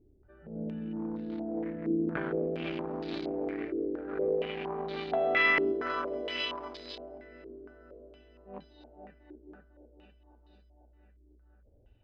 Parallel Harmonics 1
Guitar harmonics played on a Stratocaster with noiseless pickups and a DigiTech Pro Artist processor. Encoded in Cakewalk ProAudio9. Recorded 11/7/11:30PM EST. ZZZZzzzz.
harmonics, guitar